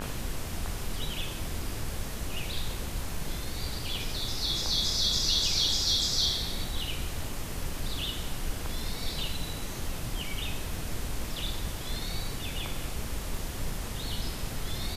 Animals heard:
Hermit Thrush, Ovenbird, Red-eyed Vireo